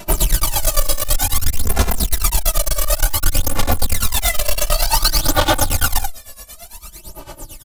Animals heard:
Mourning Warbler, Wood Thrush